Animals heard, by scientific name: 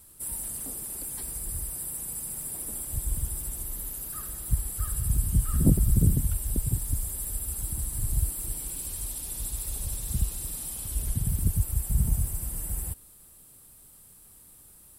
Diceroprocta vitripennis